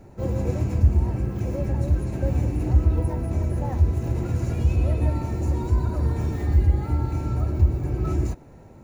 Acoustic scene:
car